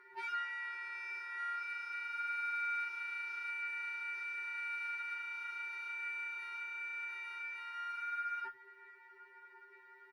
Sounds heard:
wind instrument and woodwind instrument, musical instrument, music